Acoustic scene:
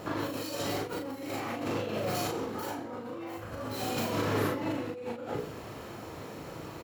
crowded indoor